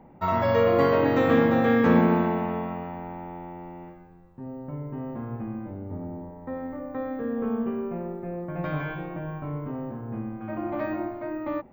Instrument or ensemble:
solo piano